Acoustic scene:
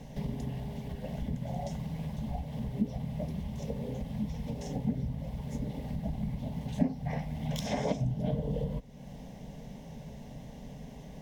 bus